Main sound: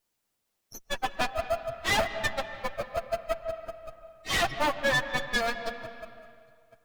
laughter